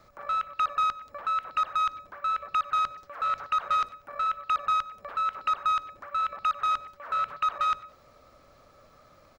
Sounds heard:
alarm